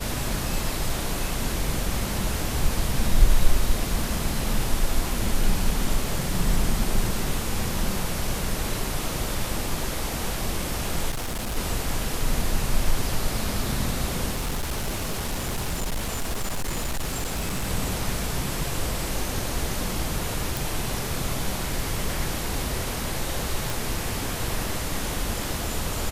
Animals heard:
Golden-crowned Kinglet, Red-breasted Nuthatch